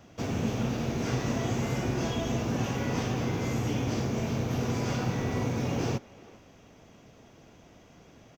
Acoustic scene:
crowded indoor